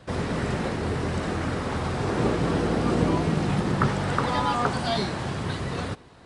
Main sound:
speech